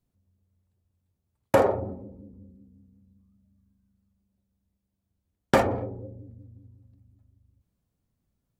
Metal hit
clang, hit, metallic, steel, strocke, iron, metal